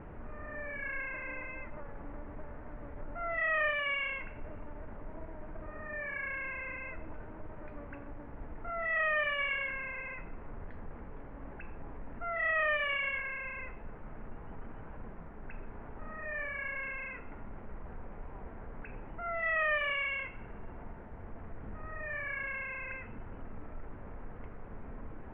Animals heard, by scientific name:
Leptodactylus podicipinus, Physalaemus albonotatus